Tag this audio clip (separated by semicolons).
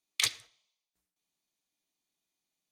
button; click; game; mouse; press; switch